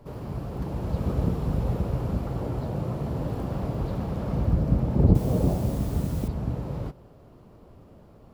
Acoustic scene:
park